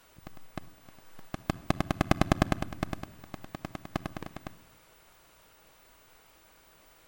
Colorino, Interference from Router
Colorino light probe and color detector picking up interference from the AT&T; router as I was holding it near it without pressing any buttons. The speaker was still active, it stays on for several seconds after you've pressed a button. Thus it was being front-end-overloaded by the router.
click, color-detector, lo-fi, noise, tick, wifi